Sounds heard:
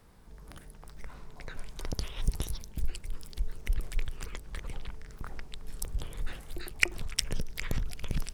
cat, domestic animals and pets, animal